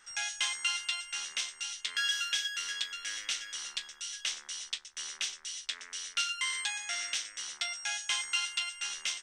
mobile phone ringtone
I very annoying ringtone I recorded for a stage play.